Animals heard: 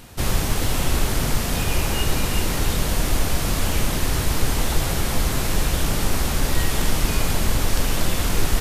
Hermit Thrush